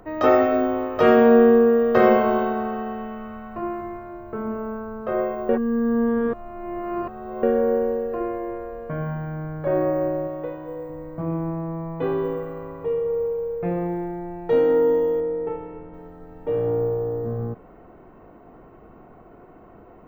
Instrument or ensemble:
solo piano